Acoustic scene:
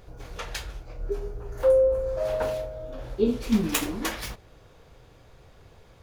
elevator